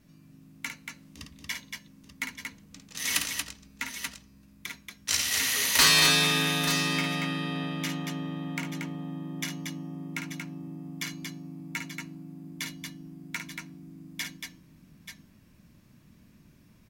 Seinäkello lyö 12, lyö puoli / Old clock from the 1800s on the wall strikes 12, fast single chimes, ticking, half strike (Schwartzwald)
Vanha kello 1800-luvun lopulta, lyö 12, nopea yksöislyönti, tikitysta, lyö puoli. (Schwartzwaldilainen).
Paikka/Place: Suomi / Finland / Nummela
Aika/Date: 23.05.1992
Yle, Suomi, Strike, Field-Recording, Finnish-Broadcasting-Company, Kello, Chime, Clock